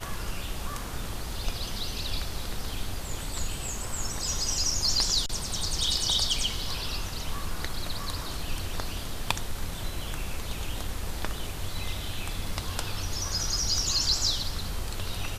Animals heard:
American Crow, Black-and-white Warbler, Black-throated Green Warbler, Chestnut-sided Warbler, Mourning Warbler, Red-eyed Vireo, Tennessee Warbler, Yellow-rumped Warbler